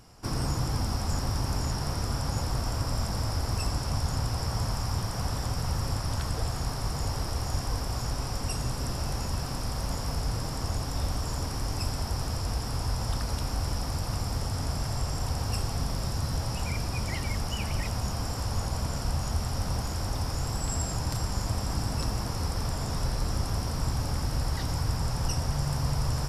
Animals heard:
Cedar Waxwing, Rose-breasted Grosbeak